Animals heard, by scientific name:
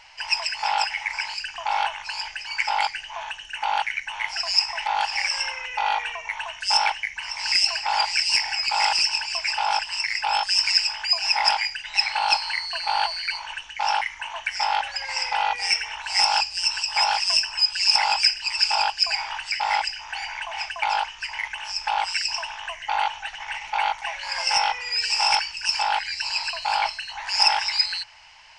Dendropsophus minutus, Elachistocleis matogrosso, Leptodactylus podicipinus, Physalaemus albonotatus, Physalaemus nattereri, Pithecopus azureus, Scinax fuscovarius